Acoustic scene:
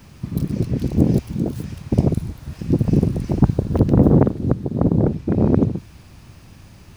park